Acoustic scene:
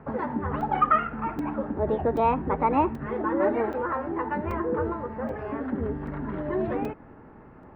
crowded indoor